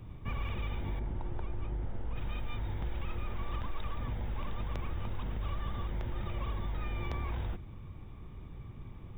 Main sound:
mosquito